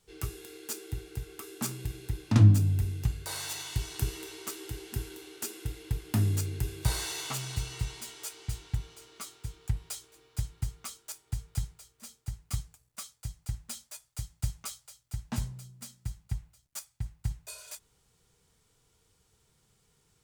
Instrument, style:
drum kit, latin